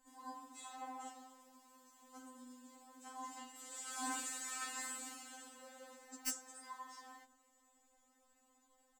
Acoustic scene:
elevator